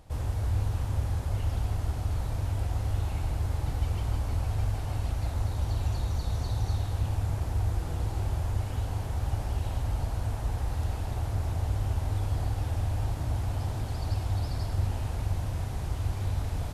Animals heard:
Common Yellowthroat, Cooper's Hawk, Ovenbird, Red-eyed Vireo